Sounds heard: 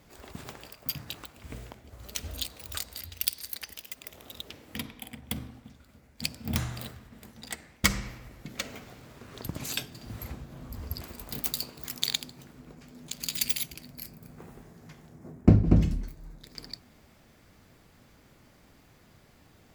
door open close, footsteps, keychain